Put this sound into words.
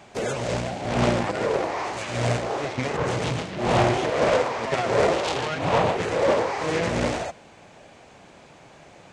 Radio-Interception-3A1
Intercepted Radio Transmissions.
Sound Effects created for use in a Project with The Anthropophobia Project.
Sounds of intercepted transmission, radio reception.
"Money can Destroy everything it Touches" - George Zong